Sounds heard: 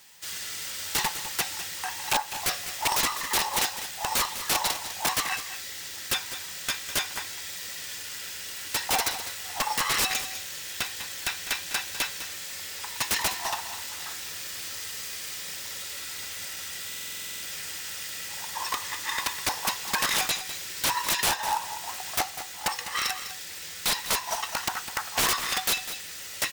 cutlery dishes, running water